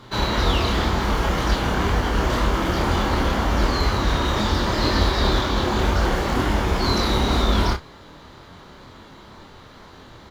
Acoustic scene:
park